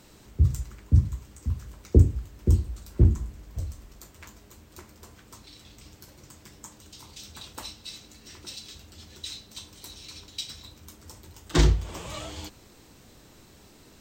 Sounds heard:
door open close, footsteps, keyboard typing, keychain